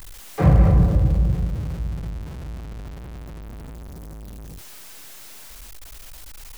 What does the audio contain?
Deep Hit
Only one simple hit that I made on Fl Studio 10, adding to a Kick a lot of reverb and getting off the dry mode. I hope you like it ;)
Suspense, Deep, Hit